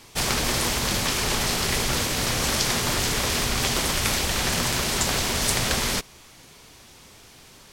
Summer storm montage. Rain and thunder. Midwest, USA. Zoom H4n, Rycote Windjammer